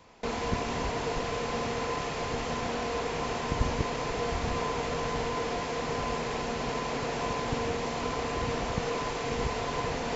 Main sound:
fan